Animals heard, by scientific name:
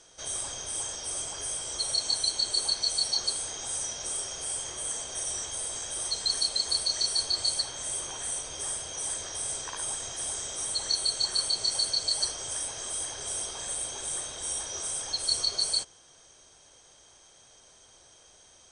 Leptodactylus notoaktites, Phyllomedusa distincta